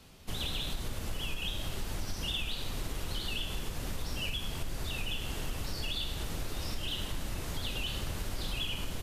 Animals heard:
Red-eyed Vireo